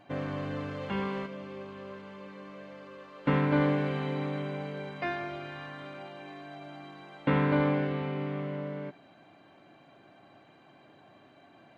pianomotive (with strings)
A calm piano musical motive that can be used as a soundtrack. This version contains simple strings lines to add some complexity.